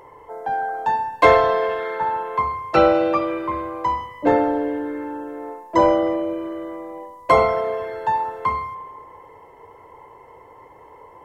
Lofi Piano Loop 80 BPM(2)
pack, piano